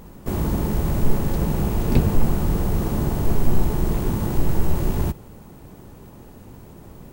Stereo binaural recording. Wind howling around the windows of a highrise. Windows rattling, eerie atmosphere.
binaural, cold, eerie, field-recording, howling, rattling, stereo, wind, window, windows, winter